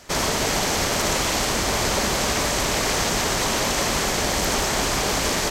Small Waterfall - (Pentalofos - Salonika) 21:33 30.04.12
A small waterfall in Galikos river, near Pentalofos Thessaloniki.
I used two recording modes, @ 90° and 120° angle on my ZOOM H2 Recorder.
I boosted the sample using Adobe Audition CS 5.5 "Masterig Effect".
Enjoy!
Water, Rilax, Waterfall, Ambient, Lake, River, Environment